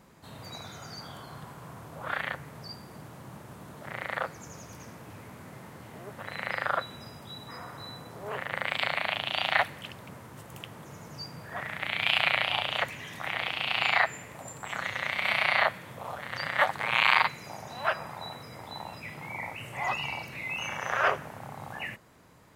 frogs and birds
I wanted to have some clean closeup recordings of frogs. this is not so easy to do in a city. but I think this recording is ok.
binaural-recording, bird, field-recording, frog, meditation, nature, outdoor, relax, spring